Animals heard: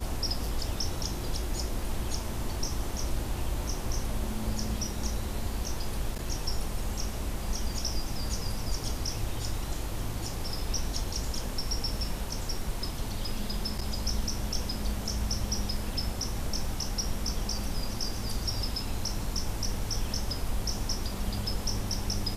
Eastern Chipmunk, Eastern Wood pewee, Yellow-rumped Warbler